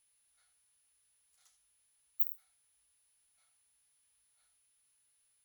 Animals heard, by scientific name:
Phaneroptera nana